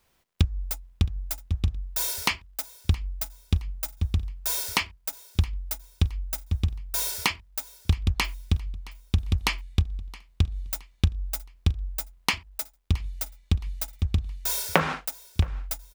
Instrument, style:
drum kit, funk